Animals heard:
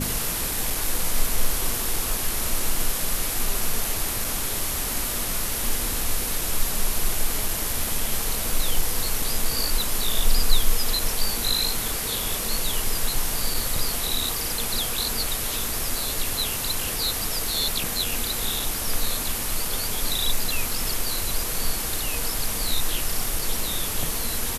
Eurasian Skylark